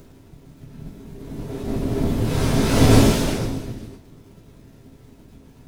meteor fly-by 1
Microphone Used: Tascam DR07-MKII
DAW Used: Audacity & Reaper
Objects Used: Used breathing gently into microphone alongside a few whistles with the rustle of tin foil, paper and cling film and brown noise. Pitch slide was added alongside an envelope to create the fly-over effect.
flyby, meteor, Fly-by, woosh, fire, falling